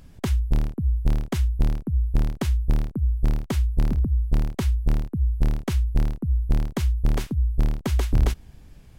Simple Four to the Floor Loop
A simple four to the floor beat I whipped up in a tracker. Uses opm's drumatic set. I believe the bass is playing a D.
thanks for listening to this sound, number 144261
110bpm, floor, four, house, loop, simple